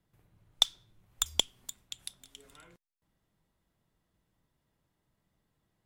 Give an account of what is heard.
Cap Drop
This is a recording of the sound of an Expo marker cap falling. It hit the mic thought so it is a little loud.
Cap, Cap-Dropping, Crashing-on-the-floor, Dropping